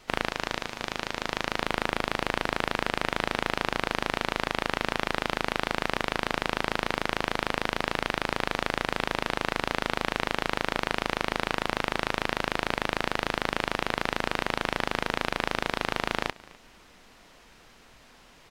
Electro-magnetic interference from the Colorino Talking Color Identifier and Light Probe when held near the internal Ferrite antenna on the back right of a 13-year-old boombox near the bottom of the AM broadcast band, from 530 to 580 khz. You first hear the device inactive being brought near the radio. This gives a low buzz of stacato clicks. At about 00:23 the light probe button is briefly pushed, you hear a quick boop of the light probe with low light level combined with the beginning of the white noise of the device active. If you put your ear near it after you use it, you will hear a slight hiss from the audio amplifier carrier idling for about a minute after last use. On the AM radio this translates to white noise. At 00:26 there is a double click and a distorted voice says black. The voice is being picked up by the AM radio. 10 seconds of white noise and I press the color button again and it says black. I put something else over the color sensor and it says a few more things.